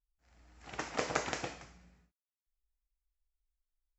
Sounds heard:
bird, wild animals, animal